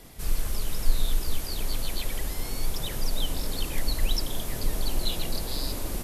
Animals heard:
Eurasian Skylark